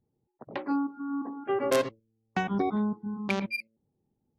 CASIO SK BRAINGLITCH
Loop created by a casio SK series with a clock bending to it's sound computer. it was not edited by any means, exept for being cut to a single repetition of what this keyboard was repeating.